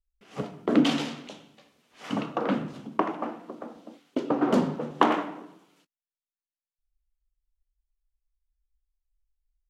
Plastic chair knocked over
Kicked and dropped a plastic chair onto the carpet
Recorded on the Zoom H6
Chair, Kicked